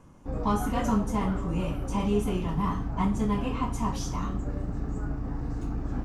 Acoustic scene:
bus